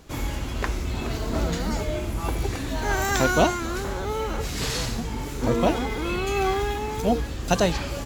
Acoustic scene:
restaurant